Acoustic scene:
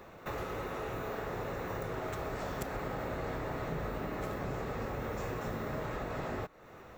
elevator